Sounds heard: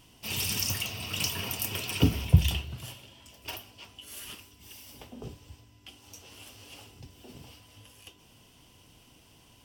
running water